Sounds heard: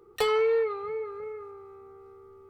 harp, musical instrument, music